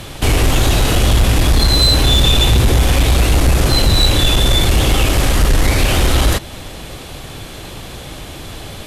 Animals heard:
Black-capped Chickadee